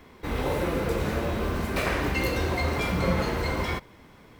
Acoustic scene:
subway station